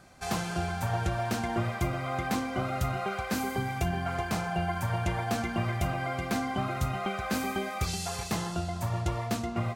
Loop EndlessCorridor 04
A music loop to be used in storydriven and reflective games with puzzle and philosophical elements.
Philosophical, Puzzle, Thoughtful, game, gamedev, gamedeveloping, gaming, indiedev, indiegamedev, loop, music, videogames